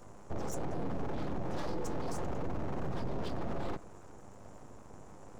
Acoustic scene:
bus